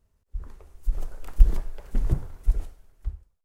footsteps on wooden floorboards
foot, steps, floorboards